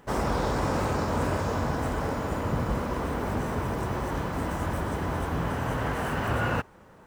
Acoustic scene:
street